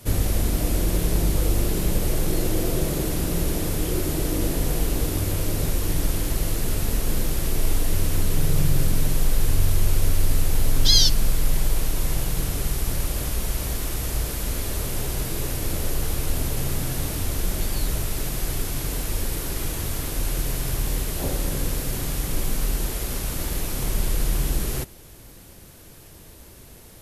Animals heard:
Hawaii Amakihi